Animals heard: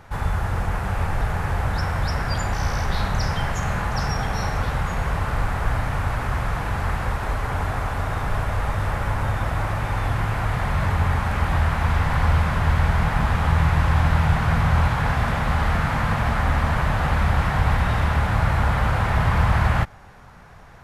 Song Sparrow